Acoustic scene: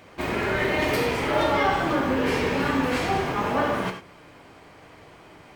subway station